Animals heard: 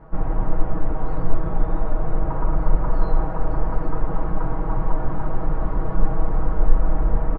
Black-throated Blue Warbler, Eastern Wood pewee, Red Squirrel, Yellow-bellied Sapsucker